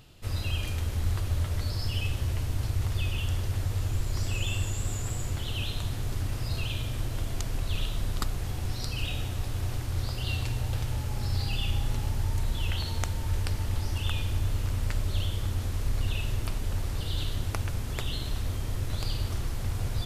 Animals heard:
Black-and-white Warbler, Red-eyed Vireo